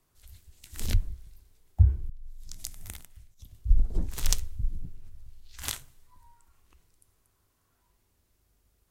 Peel and crush the orange
Peeling and squeeze the orange.
Recorded at Steinberg UR12 + Behringer C-3.
orange, chunk, squeeze, crushing, squash, Peeling